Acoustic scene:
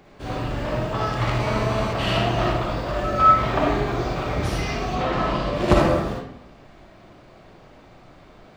crowded indoor